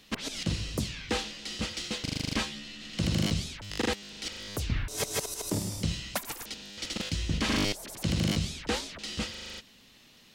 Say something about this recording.
- REC 190bpm 2020-08-23 12.03.31
loops, drum, beats, breaks, amen